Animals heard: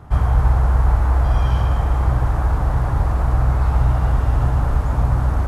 Blue Jay